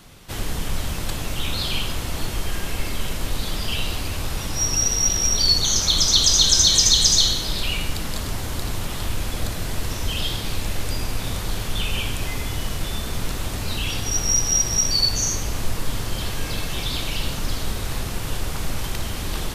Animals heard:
Black-throated Green Warbler, Ovenbird, Red-eyed Vireo, Wood Thrush